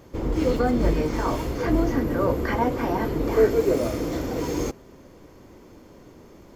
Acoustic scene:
subway